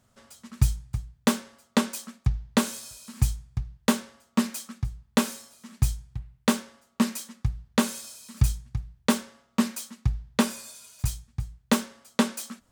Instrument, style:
drum kit, funk